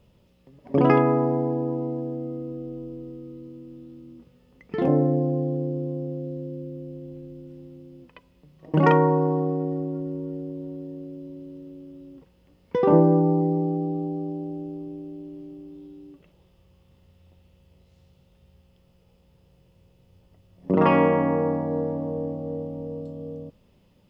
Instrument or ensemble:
electric guitar